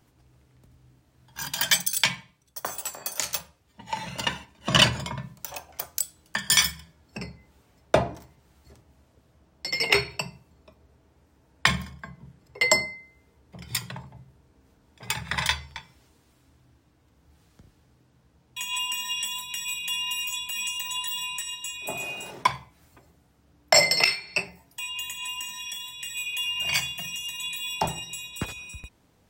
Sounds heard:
bell ringing, cutlery dishes